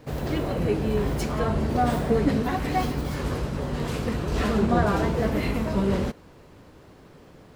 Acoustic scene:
subway station